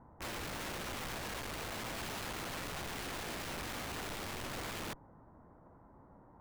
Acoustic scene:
residential area